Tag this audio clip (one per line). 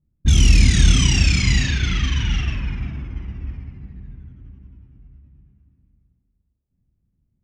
boom
trance
climax
house